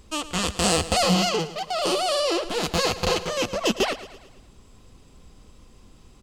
One in a series of eight, rubbing a knife around on some cabbage to create some squeaking, creaking sounds. This might work OK for a creaking door or maybe even some leather clothes. Recorded with an AT4021 mic into a modified Marantz PMD 661 and trimmed with Reason.
creak, door, foley, squeak